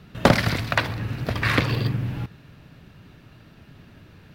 So there's a slightly back story here. So I was visiting a blank lot super frustrated and I picked up a brick from a reserved pile and smashed it onto the ground. Hopefully nobody even noticed.